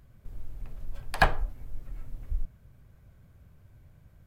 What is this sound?
Lightswitch ON
Switching ON of a ceiling light
click, turn, switch, light